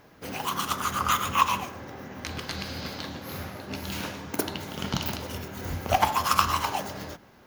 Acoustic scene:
restroom